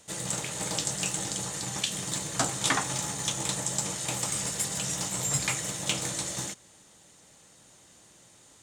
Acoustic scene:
kitchen